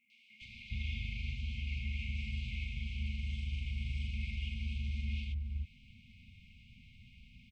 Long clip of helicopter flying in, landing, and taking off again. I left a lot before and after so you can fade it in and out as much as you want. Used iZotope RX5 to remove loud bird sounds during the main portion of the helicopter sound.
helicopter, landing, take-off